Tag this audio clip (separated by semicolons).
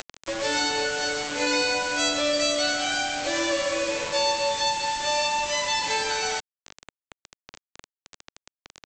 Baroque; Reverb; Violin; Prelude